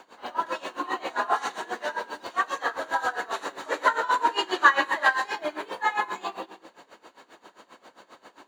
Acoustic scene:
cafe